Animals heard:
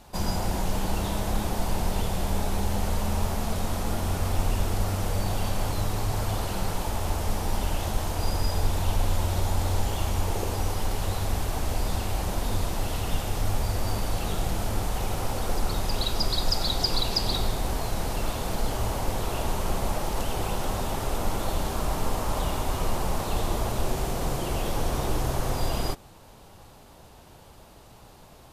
Black-throated Blue Warbler, Black-throated Green Warbler, Ovenbird, Red-eyed Vireo